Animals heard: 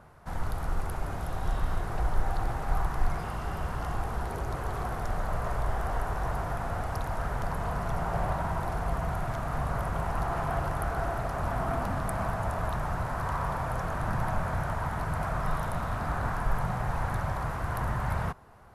Red-winged Blackbird